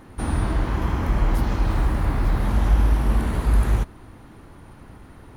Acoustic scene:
residential area